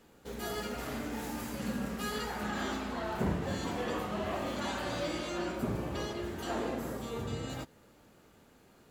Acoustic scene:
cafe